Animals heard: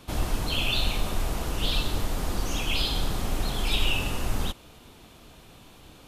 Red-eyed Vireo